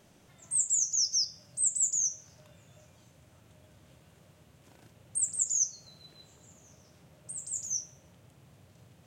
One little bird sings during a warm winter morning. Recorded near Aceña de la Borrega (Extremadura, Spain) using Audiotechnica BP4025 into Sound Devices Mixpre-3.